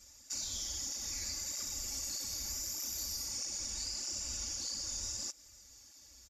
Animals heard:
Buff-breasted Wren, unidentified bird